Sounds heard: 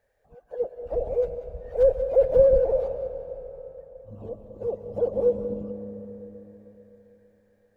bird, wild animals, animal